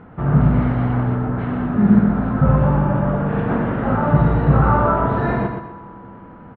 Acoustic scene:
cafe